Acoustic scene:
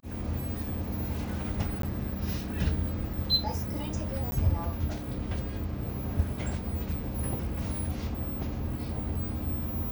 bus